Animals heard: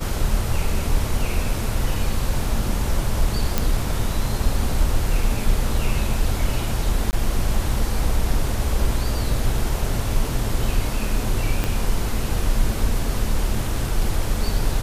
American Robin, Eastern Wood pewee, Ovenbird